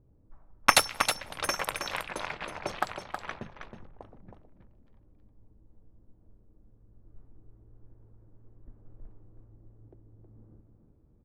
SFX Stone Calcit DeadSea Throw mittel #2-167
glassy stones being thrown
stone, rocks, throw, glass, falling, stones, rock